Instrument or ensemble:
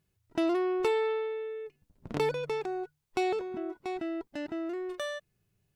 acoustic guitar